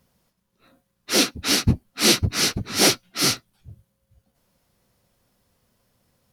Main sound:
sniff